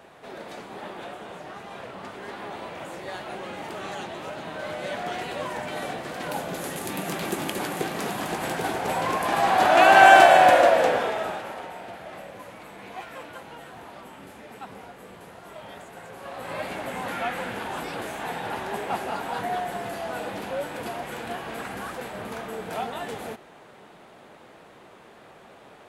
In the crowd while a mexican wave goes around at a cricket match.
cheering, cricket, wave, crowd, mexican